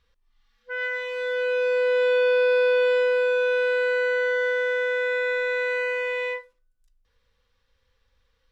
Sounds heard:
wind instrument and woodwind instrument, musical instrument, music